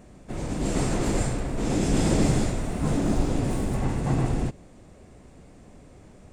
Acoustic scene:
subway